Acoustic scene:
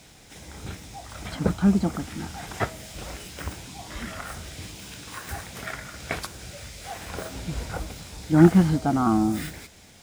park